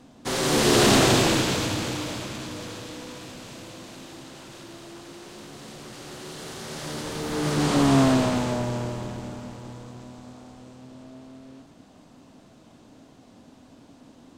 Car rounding short circuit
Three examples of what sounds kind of like a rally car passing from right to left; the 'road' appears to get drier with each pass. Small turning circle, which is centred approximately twenty metres directly out in front. This sound was generated by heavily processing various Pandora PX-5 effects when played through an Epiphone Les Paul Custom and recorded directly into an Audigy 2ZS.
circling-car, passing